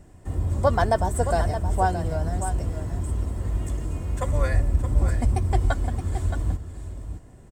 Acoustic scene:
car